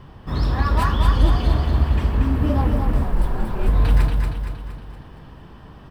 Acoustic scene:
park